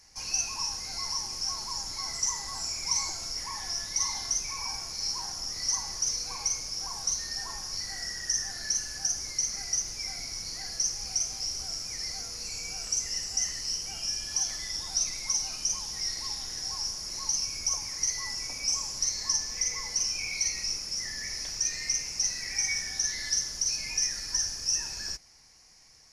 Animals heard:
Black-faced Antthrush, Black-tailed Trogon, Buff-throated Woodcreeper, Dusky-capped Greenlet, Dusky-throated Antshrike, Gray-fronted Dove, Hauxwell's Thrush, Ruddy Pigeon, Spot-winged Antshrike